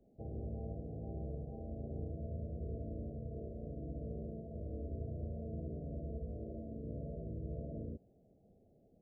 sailing-vessel-at-sea-sunset
sonification, dare-22, ambient, dark, drone, img2snd